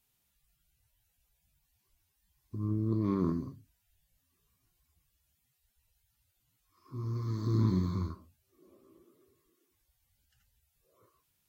Snoring man-snoring woman snoring
man-snoring, snoring, woman